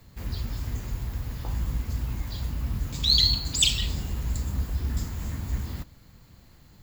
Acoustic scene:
park